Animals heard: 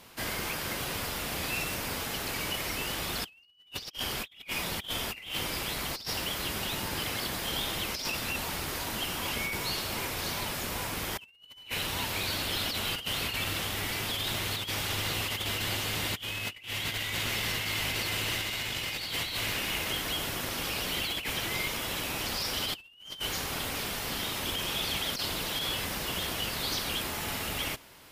Blue-naped Mousebird, Common Bulbul, White-crested Turaco